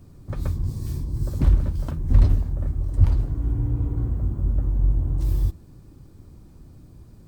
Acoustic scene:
car